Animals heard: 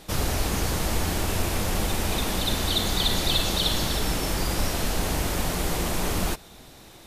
Black-throated Green Warbler, Ovenbird